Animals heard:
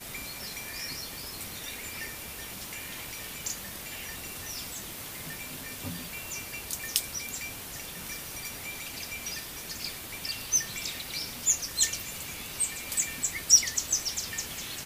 Speckled Mousebird